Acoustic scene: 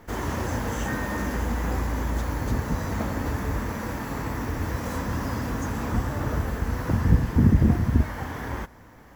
street